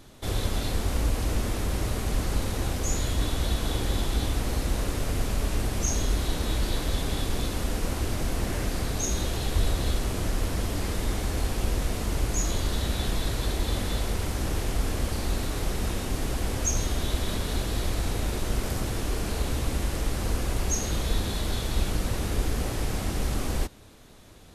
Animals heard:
Black-capped Chickadee